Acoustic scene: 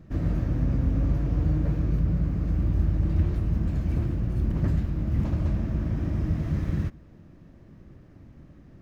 bus